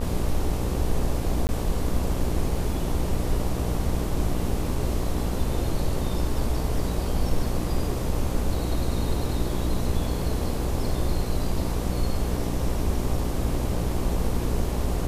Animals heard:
Winter Wren